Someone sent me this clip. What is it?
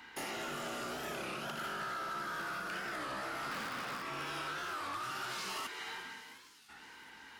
I manipulated the sounds of a zipper-like siuation
MTC500-M002-s13waking, unfoldingscary, zombiesuspensezipper